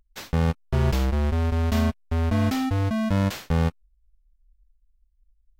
Pixel Song #9
Loop, Music, Pixel